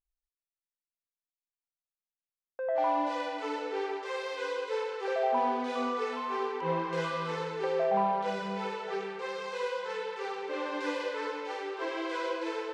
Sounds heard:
keyboard (musical), musical instrument, music